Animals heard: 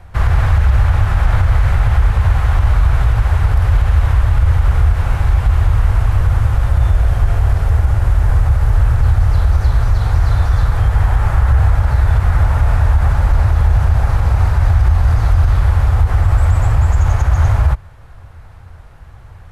Downy Woodpecker, Ovenbird